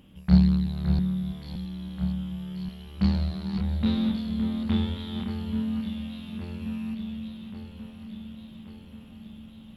hauptteil fx3
harmonies with fx for sampling.
yamaha, an1-x, syntheline